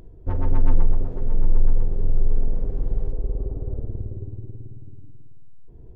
a moment of nightmare.
something terrible is going to happen.
designed with 3 synthesizers, delay & autofilter... synths used: Bassstation, Model-E, FM Four.